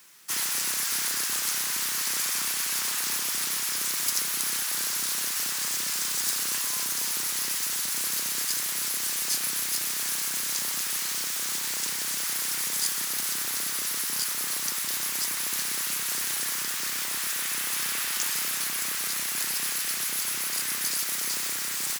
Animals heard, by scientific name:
Leptophyes punctatissima